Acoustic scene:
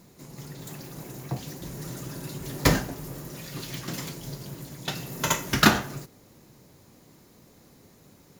kitchen